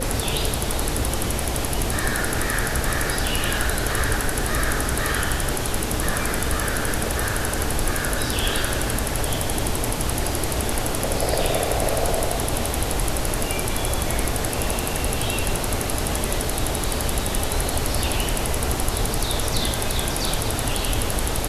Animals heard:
American Crow, Ovenbird, Red-eyed Vireo